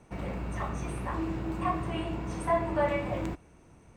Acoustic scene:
subway